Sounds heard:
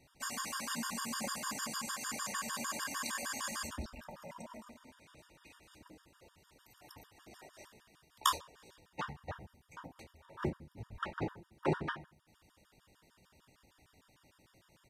door open close, light switch, running water